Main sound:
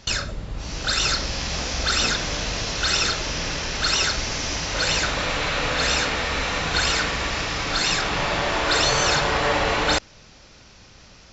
slide rail